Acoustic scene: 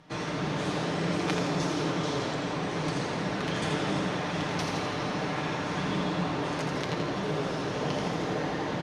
crowded indoor